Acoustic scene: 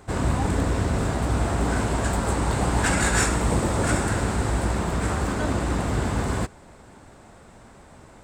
street